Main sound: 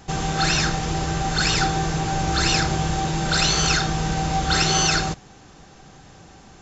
slide rail